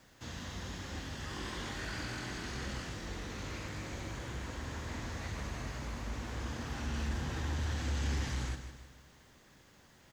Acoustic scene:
street